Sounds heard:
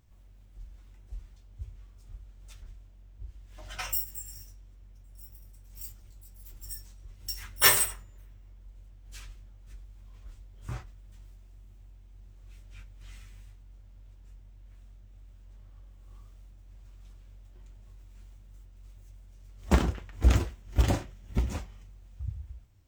footsteps, keychain